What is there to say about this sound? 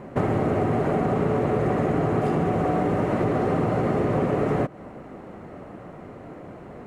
30.04.2018 podlewanie drzew wrocławska
30.04.208: around 12.00 a.m. Field recording made through the window on Wrocławska street in the center of Poznań (Poland). Sound of watering plant/trees that grow in huge pots. No processing, only fade in/out (zoom h4n + shhure vp88).
city, street, water-cart, field-recording, Poland, watering, Poznan, noise, fieldrecording